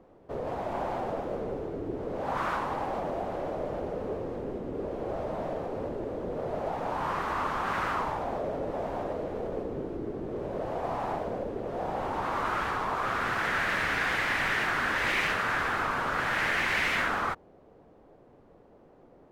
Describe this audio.
Wind - Alsa Modular Synth
White Noise --> VCF --> PCM Out
wind, naturesounds, nature